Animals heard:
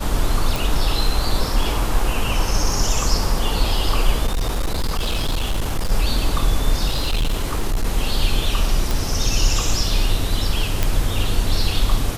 Eastern Wood pewee, Northern Parula, Red-eyed Vireo, Unknown Mammal